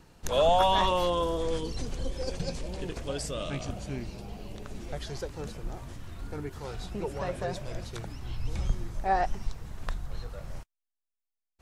Recorded on an MP3 player using the voice recorder. Recorded at the Concord RSL Women's Bowling Club on a Sunday. Sound of two bowls hitting each other.